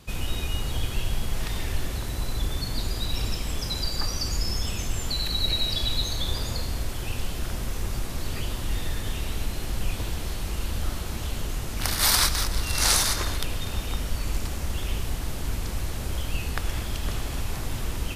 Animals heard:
Eastern Wood pewee, Hermit Thrush, Red-eyed Vireo, Winter Wren